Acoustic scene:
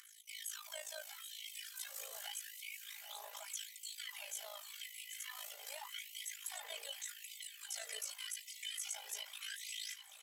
car